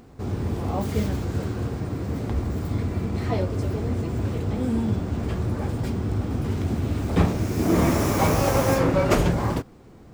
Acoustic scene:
subway